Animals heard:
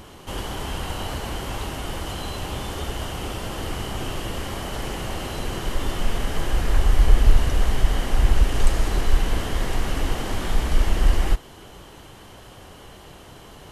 Black-capped Chickadee